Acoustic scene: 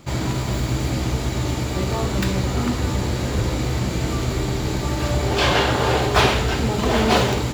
cafe